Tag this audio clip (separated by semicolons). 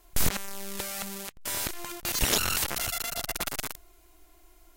databending; glitch; unprocessed